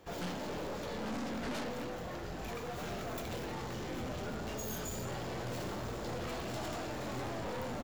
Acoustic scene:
crowded indoor